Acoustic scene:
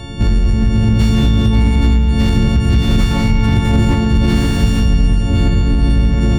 bus